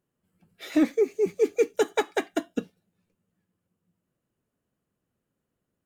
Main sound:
laughter